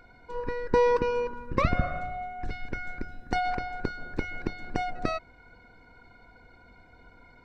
solo loops 1
nice high guitar solo sounds